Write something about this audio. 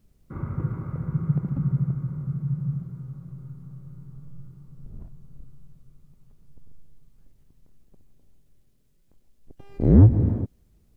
ESERBEZE Granular scape 04
This sample is part of the "ESERBEZE Granular scape pack 1" sample pack. 4 minutes of weird granular space ambiance.
reaktor, effect, granular, drone, soundscape, space